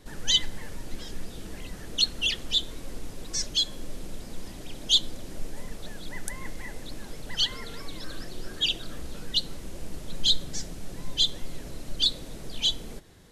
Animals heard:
Chinese Hwamei, Hawaii Amakihi, House Finch